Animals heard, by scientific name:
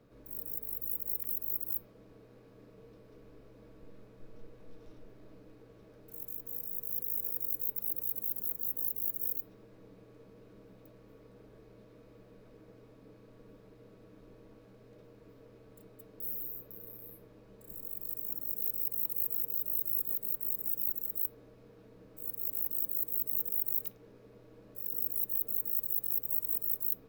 Bicolorana bicolor